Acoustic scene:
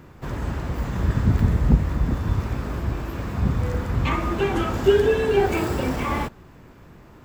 street